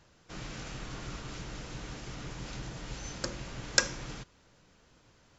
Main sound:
valve